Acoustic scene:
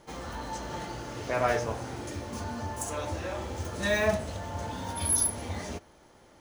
elevator